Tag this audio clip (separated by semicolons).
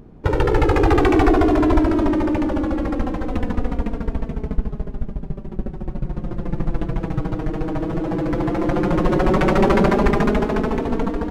simulation; helicopter; synthetic; circling; circle; rotor; near